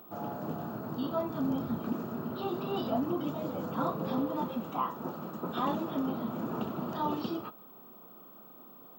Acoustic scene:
bus